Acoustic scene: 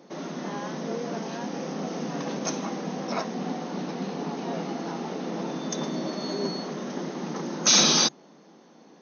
subway